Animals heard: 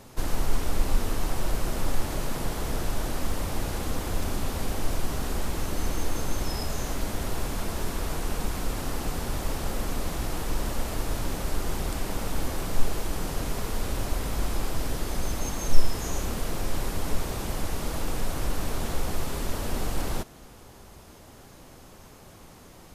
Black-throated Green Warbler